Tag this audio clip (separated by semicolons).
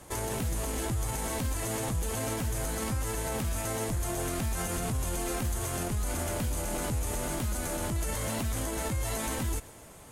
analog; arturia; chip; chiptune; dance; digital; edm; electro; electronic; experiemental; glitch; hardware; house; korg; live; lofi; loop; novation; synth; synthwave; techno; trance